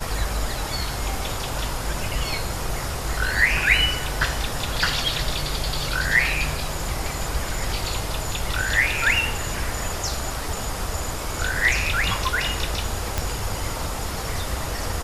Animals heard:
Slate-colored Boubou